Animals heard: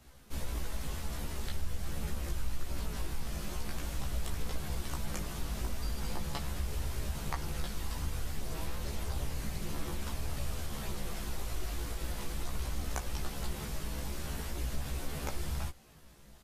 Black-throated Green Warbler